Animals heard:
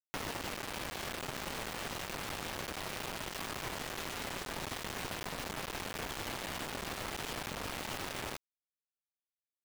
Mountain Chickadee, Yellow-rumped Warbler